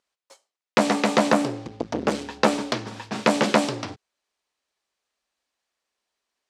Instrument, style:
drum kit, hiphop